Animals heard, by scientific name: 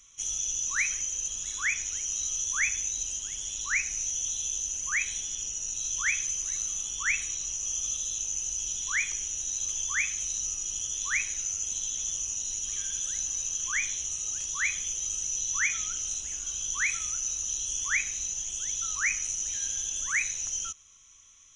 Leptodactylus fuscus